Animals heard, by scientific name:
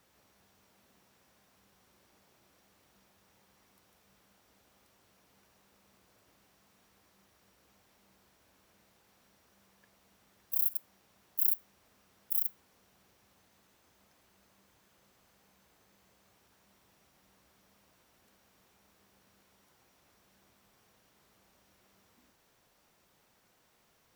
Rhacocleis poneli